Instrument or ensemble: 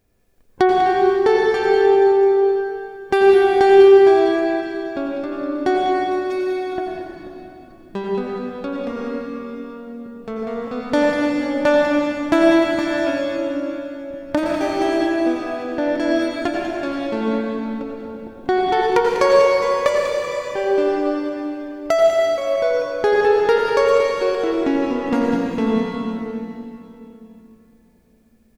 acoustic guitar